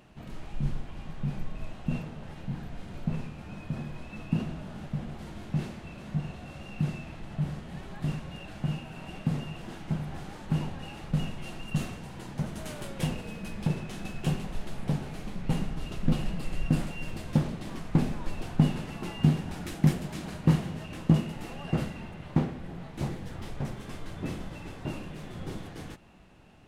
Caminando sobre la Avenida Callao desde Corrientes hasta el Congreso de la Nación, Buenos Aires.
anniversary, Avenue, batucadas, drums, murga, political, protest, protesta